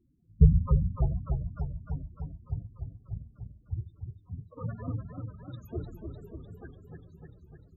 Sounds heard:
door open close, footsteps, window open close